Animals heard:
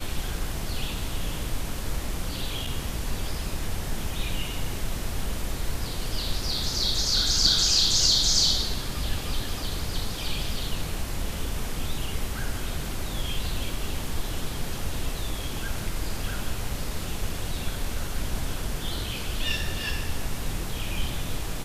American Crow, Blue Jay, Ovenbird, Red-eyed Vireo